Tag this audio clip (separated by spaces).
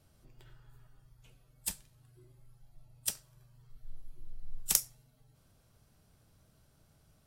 classic flame